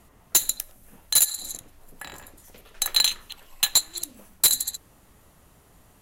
dropping lids 1
dropping lids on a table.
drop, lids, plastic